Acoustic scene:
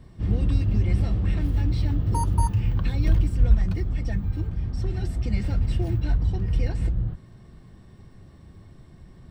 car